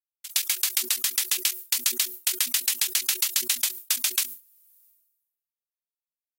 Tight hi-hats in a 16th-note pattern.
hihat, drumloop, 110bpm